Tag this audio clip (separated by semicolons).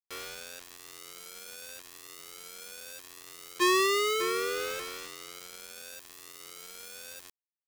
cell; cell-phone; cellphone; mojo; phone; ring; ringtone